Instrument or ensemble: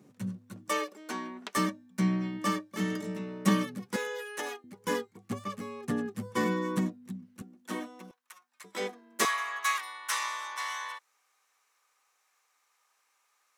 acoustic guitar